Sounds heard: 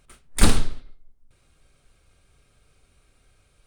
slam, door, domestic sounds and home sounds